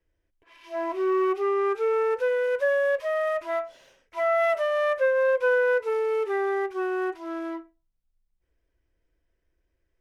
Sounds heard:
wind instrument and woodwind instrument, musical instrument, music